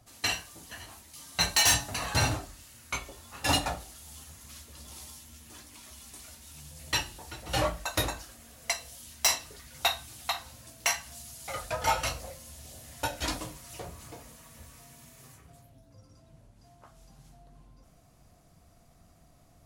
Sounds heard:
cutlery dishes, phone ringing, running water